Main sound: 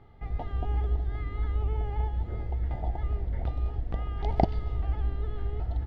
mosquito